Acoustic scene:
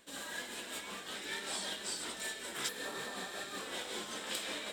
restaurant